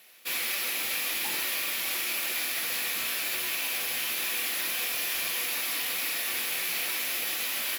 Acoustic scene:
restroom